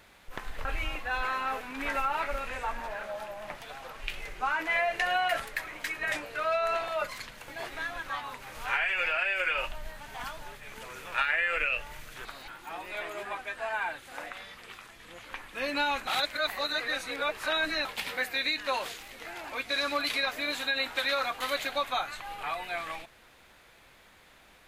This sound was recorded by an Olympus WS550-M. It's the ambient of the market on Thursday were everything is very cheap.